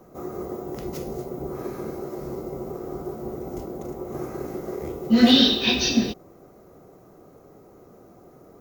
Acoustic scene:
elevator